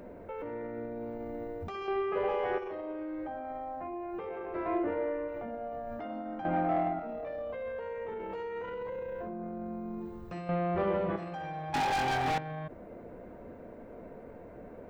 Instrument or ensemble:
solo piano